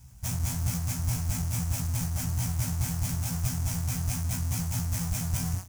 guitar rig3 picked muted riff Emaj 8-4 140BPM
recording on Guitar Rig3 with simulation Messa boogie Rectifier
rig3, guitar